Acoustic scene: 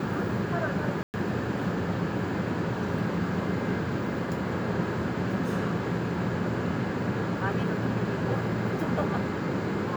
subway